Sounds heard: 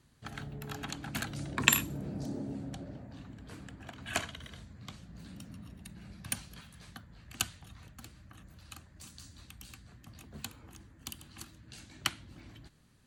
keychain